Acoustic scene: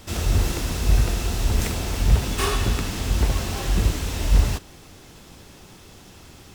subway station